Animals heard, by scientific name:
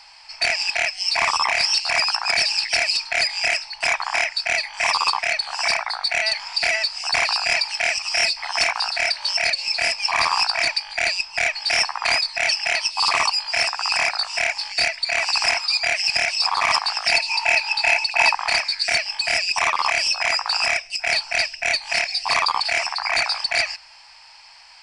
Boana raniceps, Dendropsophus minutus, Dendropsophus nanus, Phyllomedusa sauvagii